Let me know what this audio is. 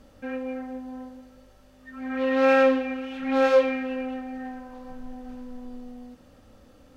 Flute Play C - 01
Recording of a Flute improvising with the note C